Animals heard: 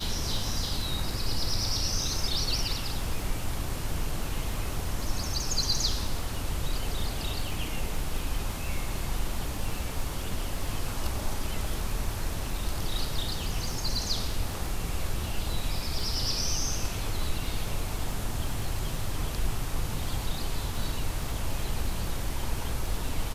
American Robin, Black-throated Blue Warbler, Chestnut-sided Warbler, Mourning Warbler, Ovenbird, Yellow-rumped Warbler